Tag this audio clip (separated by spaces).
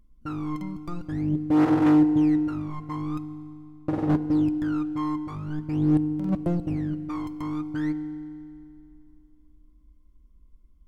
electric piano 60bpm electronic slow-release metallic